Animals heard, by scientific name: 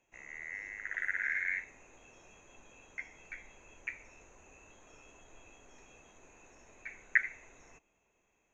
Pithecopus azureus